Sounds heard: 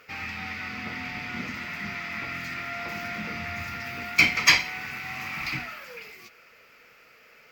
cutlery dishes, running water, vacuum cleaner